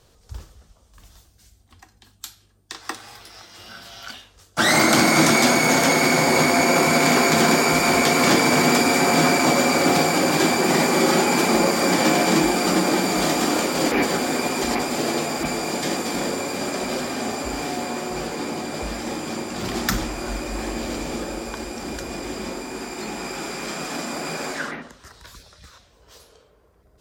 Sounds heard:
coffee machine, footsteps, window open close